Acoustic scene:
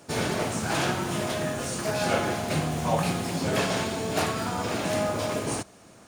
cafe